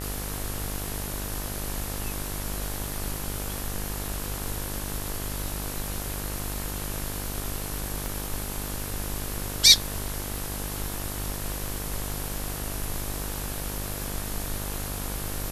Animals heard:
Hawaii Amakihi